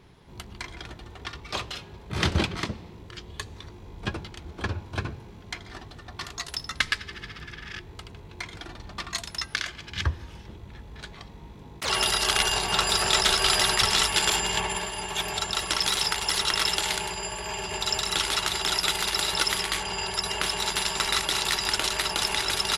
Linnanmäen peliautomaatti 1970-luvulta. Yksikätinen rosvo (Aristocrat Olympia). Mekaaninen peli. Kolikoita raha-aukkoon, vetoja kahvasta. Lopussa iso voitto, kilinää, ja kolikot putoavat kaukaloon.
Paikka/Place: Suomi / Finland / Helsinki, Linnanmäki
Aika/Date: 21.04.1975
Finnish-Broadcasting-Company, Uhkapeli, Suomi, Game, Lever-pull, Yle, Rahapeli, Coin, Gamble, Soundfx, Laite, Raha, Field-Recording, Tehosteet, Kolikot, Device, Automaatti, Laitteet, One-armed-bandit, Yleisradio, Pelaaminen, Gambling, Raha-automaatti, Machine, Money, Arcade-game, Slot-Machine, Peli, Jackpot, Finland